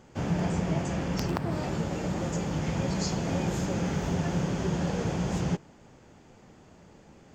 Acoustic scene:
subway